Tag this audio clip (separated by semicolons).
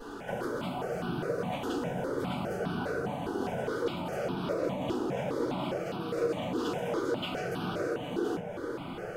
mtr; railway; subway